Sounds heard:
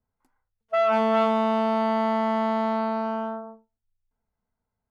wind instrument and woodwind instrument, musical instrument, music